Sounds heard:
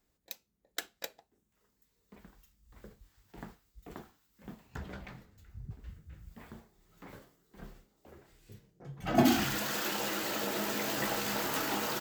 door open close, footsteps, light switch, toilet flushing